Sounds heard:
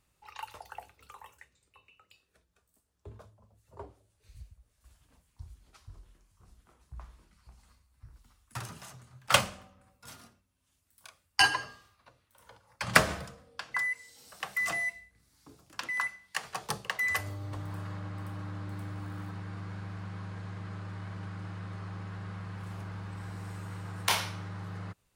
cutlery dishes, footsteps, microwave